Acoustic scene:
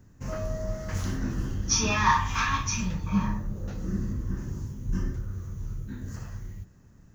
elevator